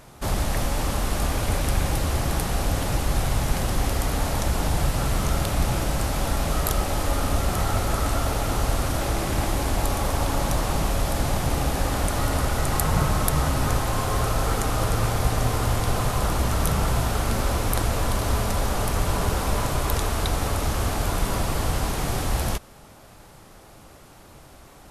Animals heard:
Canada Goose